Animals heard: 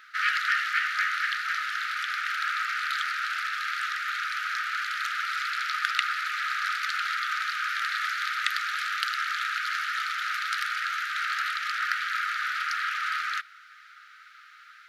Mallard